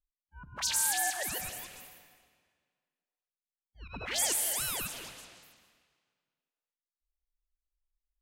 Magical fizzlerz 1
A sound when something is being processed magically.
bubbles, component, fizzles, magic, recipe